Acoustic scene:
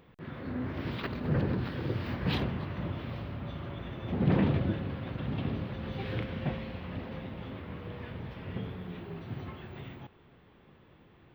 bus